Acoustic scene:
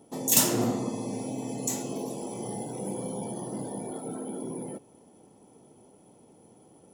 elevator